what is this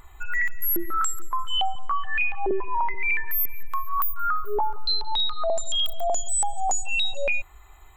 computer heart 2
android, computer